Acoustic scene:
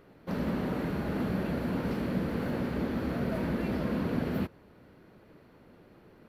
subway station